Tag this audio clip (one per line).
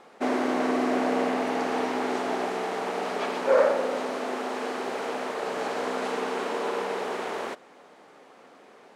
ambient
gallopade
anticopa
field-recording
riot
manifestations
horses